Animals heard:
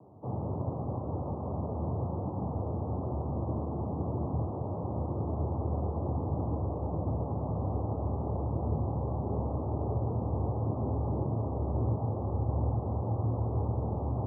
Eastern Wood-Pewee, Gray Catbird